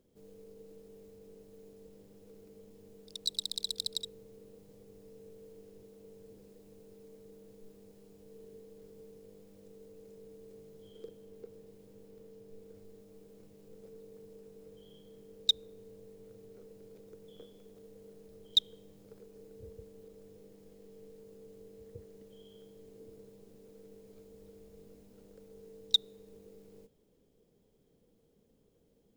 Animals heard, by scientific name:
Eugryllodes pipiens